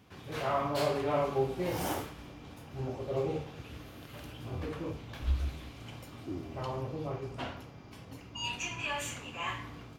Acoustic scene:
restaurant